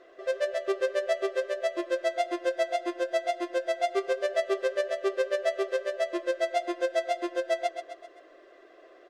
A member of the Alpha loopset, consisting of a set of complementary synth loops. It is:
* In the key of C major, following the chord progression C-F-C-F.
110bpm, synth